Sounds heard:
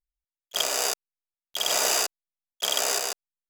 mechanisms